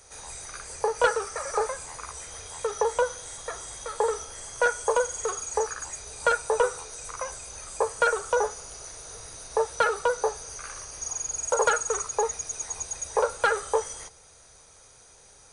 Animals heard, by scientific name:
Boana faber, Phyllomedusa distincta